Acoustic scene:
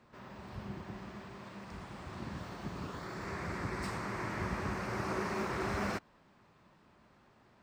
street